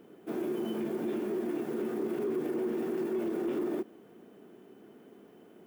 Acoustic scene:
park